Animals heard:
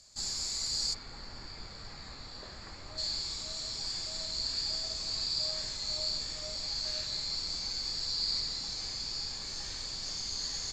Amazonian Pygmy-Owl, Tawny-bellied Screech-Owl